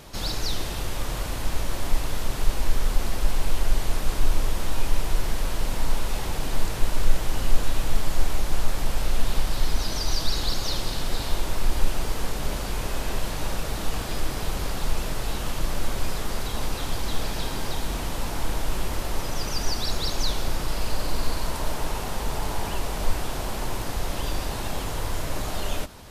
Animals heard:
Black-and-white Warbler, Chestnut-sided Warbler, Ovenbird, Pine Warbler, Red-eyed Vireo